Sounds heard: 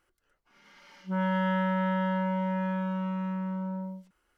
wind instrument and woodwind instrument, musical instrument, music